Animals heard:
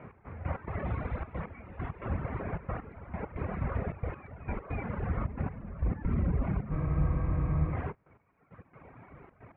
Canada Goose, Northern Cardinal, Tufted Titmouse